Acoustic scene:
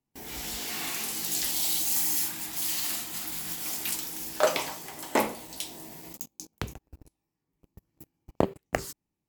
restroom